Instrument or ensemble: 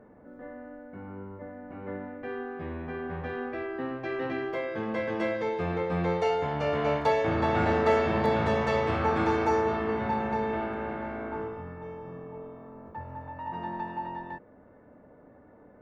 solo piano